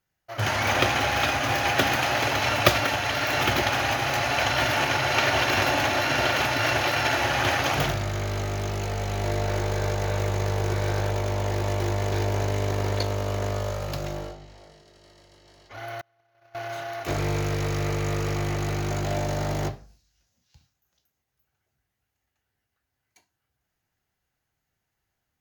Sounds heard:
coffee machine